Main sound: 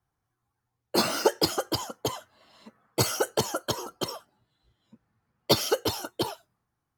cough